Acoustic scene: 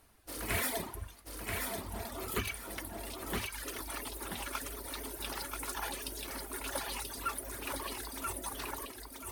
kitchen